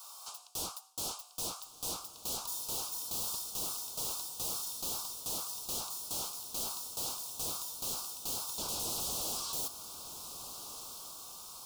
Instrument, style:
drum kit, punk